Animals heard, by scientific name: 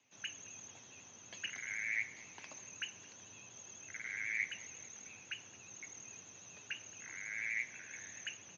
Leptodactylus podicipinus, Pithecopus azureus